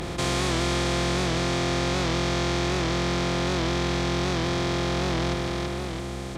guitar and drums (2) 90bpm Fsus
distorted-guitar, distortion, Fsus, Guitar, impact, intro